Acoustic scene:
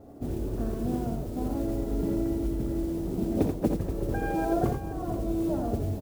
car